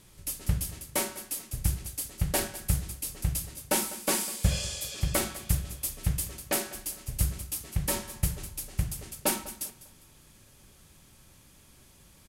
Rock beat loop 19 - Roseanna sortof
Tried to do the Jeff Porcaro shuffle from Roseanna...
Recorded using a SONY condenser mic and an iRiver H340.
beat, drums, ghost-notes, jeff, loop, porcaro, rock, roseanna, shuffle, toto